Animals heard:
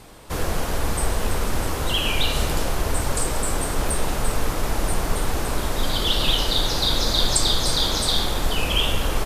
Eastern Chipmunk, Ovenbird, Red-eyed Vireo